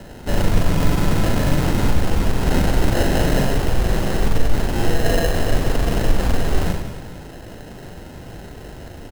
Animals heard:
Chestnut-sided Warbler, Eastern Wood pewee, Red-eyed Vireo, Wood Thrush